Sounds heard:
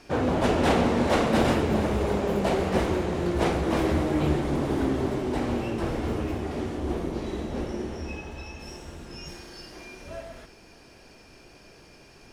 subway and metro and underground, rail transport, vehicle